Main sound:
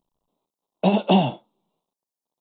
cough